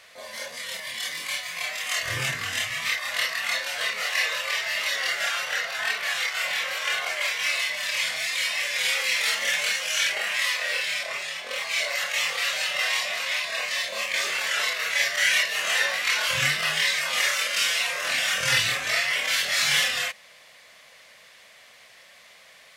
nails scratching sped up
I'm not sure what happened here, but this used to be the sounds of my nails scratching the plastic back of a chair. I isolated a region and then tried to speed it up in classic mode, but maybe it was accidentally free mode? Who knows.
noise, creepy, experimental, logic-pro-9, ghosts, future, artifacts, strange, weird, corrupt-file, sinister, spooky, abstract, scary, freaky, haunted, terror, aliens